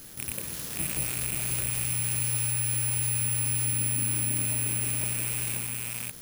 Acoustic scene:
kitchen